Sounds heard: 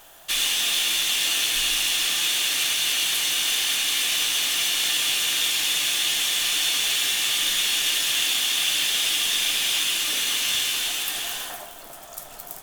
bathtub (filling or washing), domestic sounds and home sounds